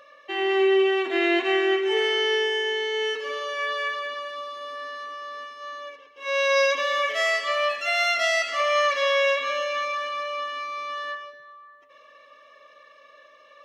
Another sad violin lick